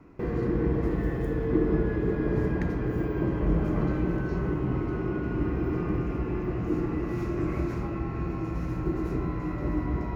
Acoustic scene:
subway